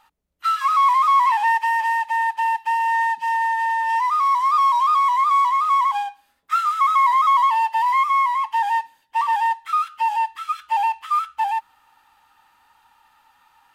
music greek flute rec in my home studio
delta, flute, greek, iek, skaros